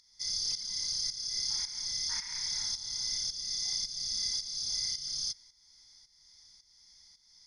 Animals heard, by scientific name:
Boana albopunctata